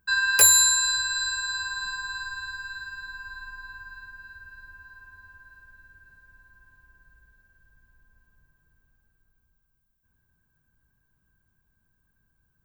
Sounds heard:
telephone, alarm